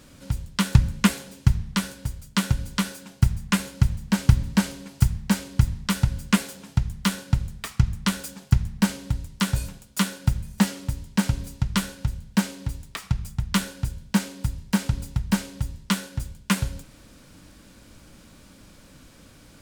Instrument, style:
drum kit, rock